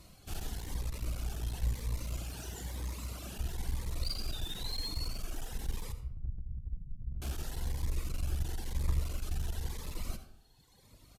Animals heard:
Blackburnian Warbler, Eastern Wood pewee